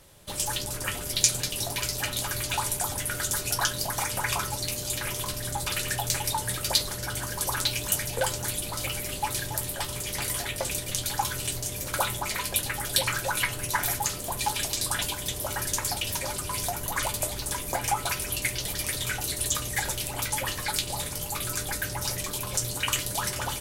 110811-drain near of factory
11.08.2011: twelfth day of ethnographic research about truck drivers culture. Oure in Denmark. In front of fruit-processing plant. Drain under the truck. rain water flowing down the drain. Swoosh of the factory in the background.
field-recording, swoosh, drizzling, spitting, raining, drip-drop, spit, factory, drizzle, water, drain, rain